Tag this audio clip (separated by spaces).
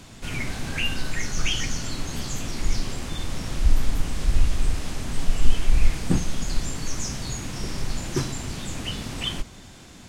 ambiance ambient birds falls field-recording forest mountain nature river sipi stream uganda water waterfall